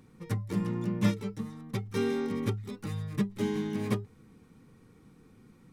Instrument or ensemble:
acoustic guitar